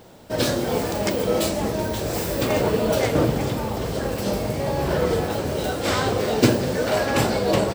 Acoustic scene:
crowded indoor